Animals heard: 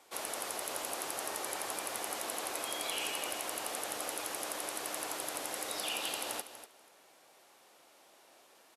Red-eyed Vireo, Wood Thrush